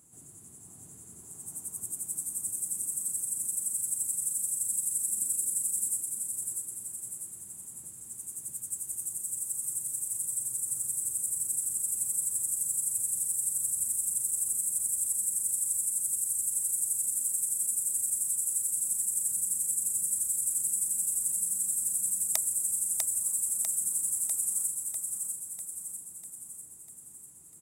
Summer night ambience near Moscow
Summer night near country house in Russia. Cicadas, planes overhead. July 2012
ZOOM H2n MS mode. Sorry I didn't cut the handling noise.
nature, cicadas, suburbs, ambience, summer, moscow, russia, night, insects, field-recording, plane